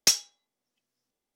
Sword Clash (6)
This sound was recorded with an iPod touch (5th gen)
The sound you hear is actually just a couple of large kitchen spatulas clashing together
metallic, impact, clashing, hit, iPod, stainless, ting, clanging, sword, slash, ringing, ping, clank, ding, metal, strike, metal-on-metal, slashing, clash, swords, clang, ring, knife, struck, steel